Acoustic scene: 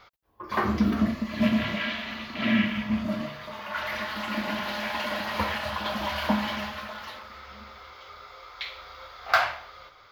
restroom